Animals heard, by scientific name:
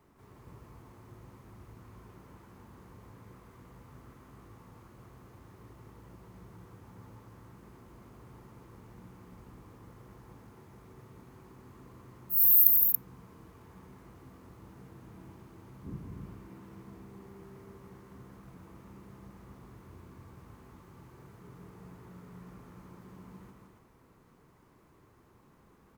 Poecilimon sanctipauli